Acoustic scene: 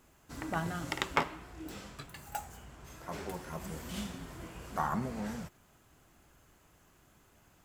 restaurant